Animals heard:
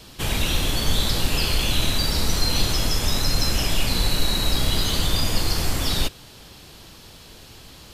Eastern Wood pewee, Red-eyed Vireo, Scarlet Tanager, Winter Wren